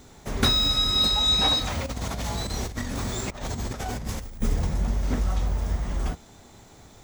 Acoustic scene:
bus